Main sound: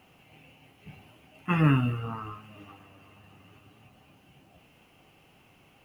sigh